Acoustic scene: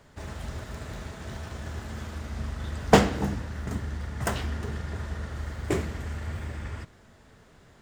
residential area